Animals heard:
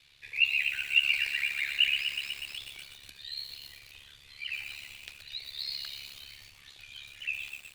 Hawaii Akepa, Hawaii Amakihi, Red-billed Leiothrix